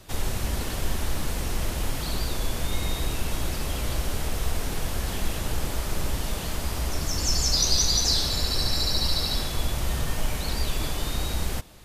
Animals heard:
Blackburnian Warbler, Chestnut-sided Warbler, Eastern Wood pewee, Pine Warbler, Red-eyed Vireo